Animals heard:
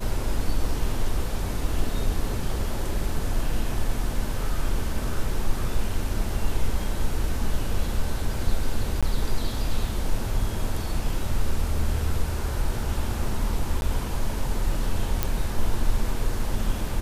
Ovenbird, Red-eyed Vireo